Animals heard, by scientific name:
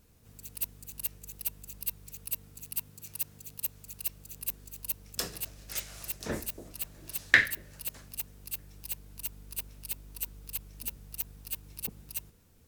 Antaxius spinibrachius